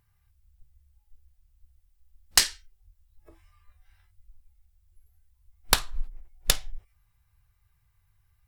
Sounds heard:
hands